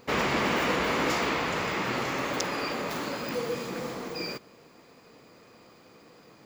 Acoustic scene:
subway station